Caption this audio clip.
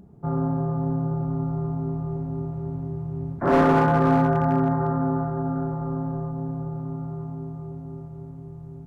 Creepy church bell
The sound of a church bell tolling in a church in Germany, recorded summer 2012.
Church-bell, Deep, Germany